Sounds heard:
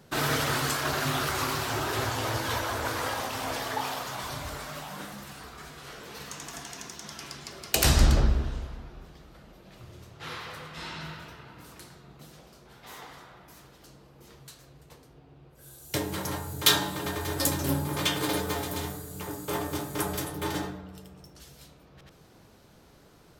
door open close, footsteps, keychain, running water, toilet flushing